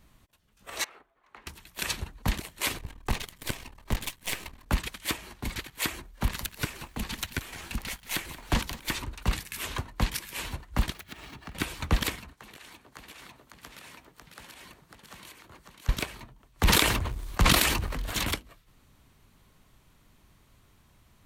Slamming noise
Another sound accomplished downstairs at the bookstore called Nerman's Books and Collectibles on Osborne Street.
I used the fridge door to open and close to record 19 seconds of sound, however, the suction of the sound of the gasket of that refrigerator is heard in this audio to note - listen carefully!
bam, bang, slam, thud